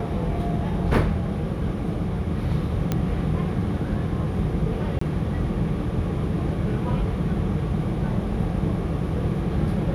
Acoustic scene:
subway